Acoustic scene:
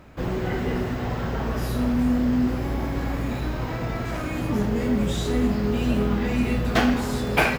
cafe